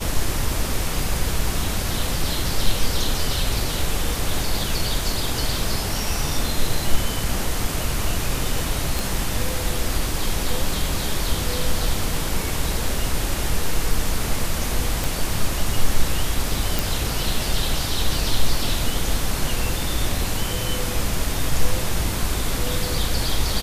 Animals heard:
Black-throated Green Warbler, Hermit Thrush, Mourning Dove, Ovenbird, Purple Finch, Rose-breasted Grosbeak